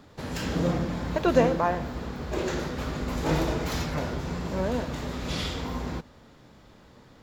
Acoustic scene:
cafe